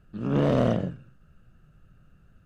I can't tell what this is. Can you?
Zombie Roar 3
Recorded and edited for a zombie flash game.